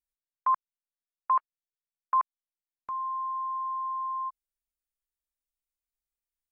PERRICHON Lise 2020 2021 Electrocardiogram
I realised a synthetic sound of an electrocardiogram.I started a new mono track.I choosed to generate a rythm track and more precisely a long ping with a tempo of 72 pulsations and one pulsation per minute. I changed the number of mesure and put 16. I also changed the high of the strong pulsation and put 84 and 80 for the weak pulsation. I changed the bass and treble. I choosed -26dB for Bass and -21dB for Treble and 4,0dB for the volume of the output. I put 4 pings only at the beginning of my track. I rearranged the amplify to -6,6dB. Then I made the second part of the track. I generated a sine tone. I put the pitch at 1050Hz and reduced the amplify to -2,6dB. I put this sound just after the 4 pings.
Beat, Heart